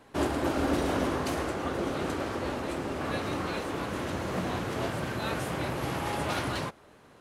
Traffic Queen and Dufferin
recorded on a Sony PCM D50
xy pattern